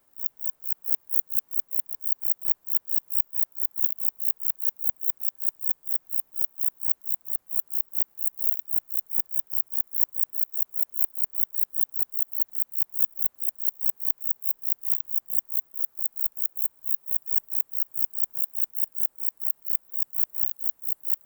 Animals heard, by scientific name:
Metrioptera buyssoni